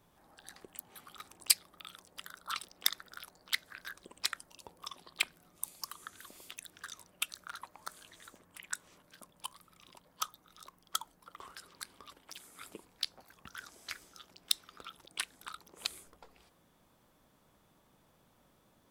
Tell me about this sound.
chewing gum
chewing on gum